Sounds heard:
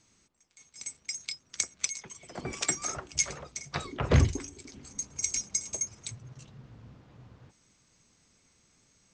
keychain